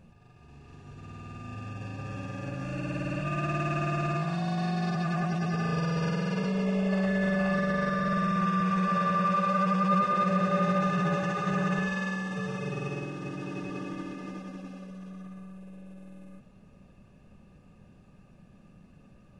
Washing a pyrex baking dish in soapy water, emphasizing the resonant qualities of fingers against wet glass. Recorded with a Zoom H2 in my kitchen. The recordings in this sound pack with X in the title were edited and processed to enhance their abstract qualities.
percussion, baking-dish, glass